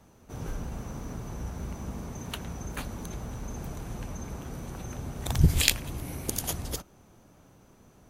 raw notsure
Raw sound, not sure if it's baby heartbeat or what.